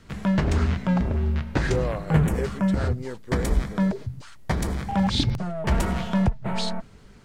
i downloaded and threw together the following samples:
as-well as, my voice, and some beat.
"what if you died everytime your brane gru?"
sorry to "drogue"? i had trouble finding you on here to thank you for your sample.
..and i forgot to put this in the remix tree, if anyone knows how to help me.
brain, remix, loop